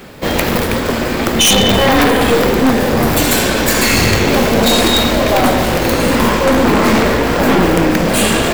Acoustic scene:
subway station